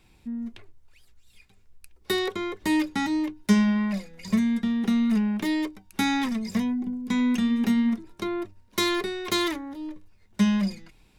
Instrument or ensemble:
acoustic guitar